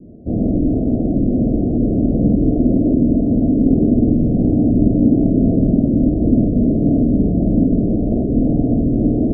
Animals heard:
Tufted Titmouse